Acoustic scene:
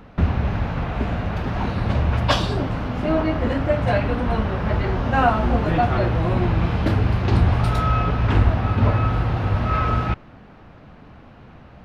residential area